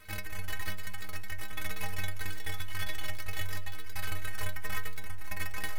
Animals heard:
Black-throated Blue Warbler, Ovenbird, Veery